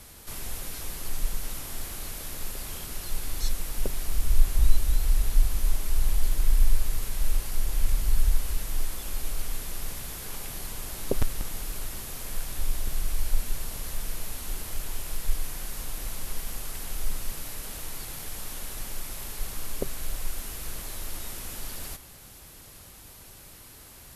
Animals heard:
Eurasian Skylark, Hawaii Amakihi